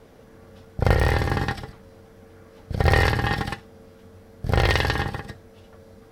rubbing a wooden spoon on a grate
domestic-sounds, grate, wooden